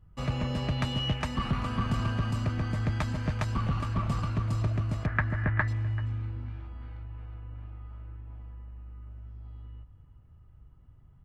a loop (needs to be cut) or as is at 110 bpm
110bpm, distorted, drums, guitar, loop, strange